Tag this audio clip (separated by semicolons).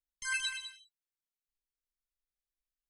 alert; beep; bleep; button; click; confirmation; game; gui; interface; menu; ui